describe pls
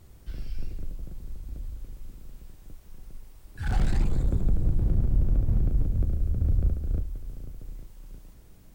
NUOVI SPARI ROBOT
processing the usual metallic sound with pro tools plug in, here is the sound